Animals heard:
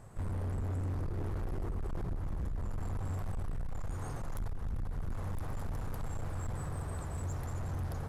Golden-crowned Kinglet